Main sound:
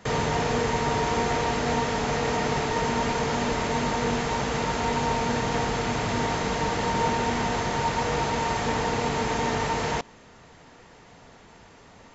fan